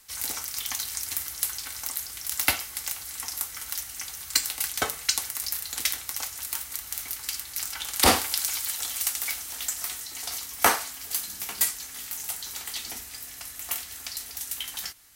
Fried egg
An egg being fried